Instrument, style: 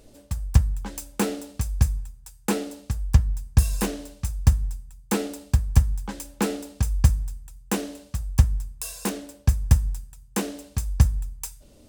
drum kit, rock